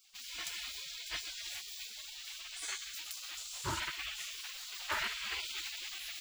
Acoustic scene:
subway station